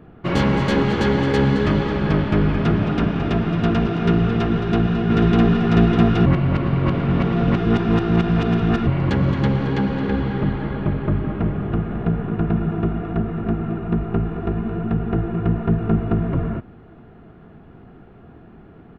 did this on keyboard on ableton live hope u like it :)